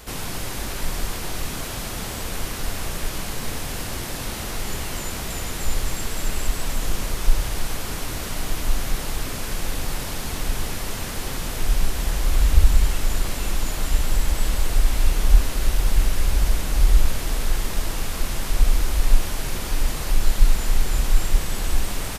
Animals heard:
Golden-crowned Kinglet